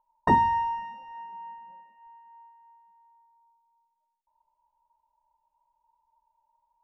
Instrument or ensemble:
harpsichord